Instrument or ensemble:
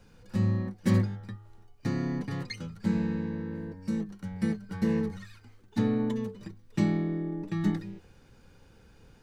acoustic guitar